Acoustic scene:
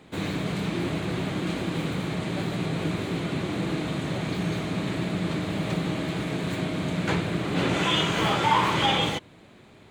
subway